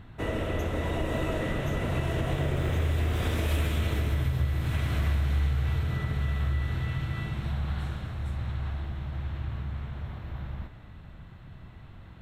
Amtrak Pacific Surfliner Pass-by
(RECORDER: ZoomH4nPro 2018)
(MICROPHONES: Binaural Roland CS-10EM In-Ear Monitors)
As these are recorded using binaural in-ear mics, I purposefully don't turn my head to keep the sound clean and coming from the same direction.
The Amtrak Pacific Surfliner winds it'd way up and down the Pacific Coast coast. This train is known for spectacular coastal views.
Here you can hear this high-speed train come screaming through Burbank's downtown station (traffic can be heard on I-5 in the distance)
You will hear a security guard walk behind me JUST before the train comes through. He was one of our trusty transpo officers making sure I wasn't up to no good with my ZoomH4N device. Thanks for keeping us all safe officers!
The train makes a pass from RIGHT to LEFT and I kept recording so you would have some room-tone at the tail.
amtrak, back-ground, locomotive, general-sounds, general-noise, surroundings, experience, ambiance, rail-road, ambient